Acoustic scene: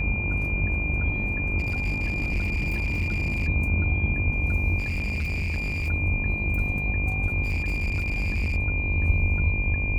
car